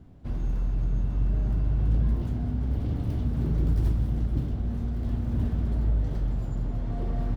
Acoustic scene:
bus